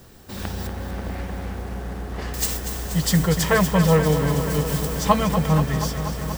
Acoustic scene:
car